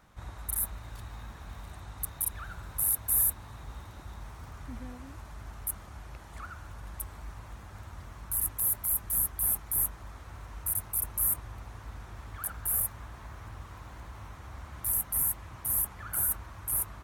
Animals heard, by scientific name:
Atrapsalta fuscata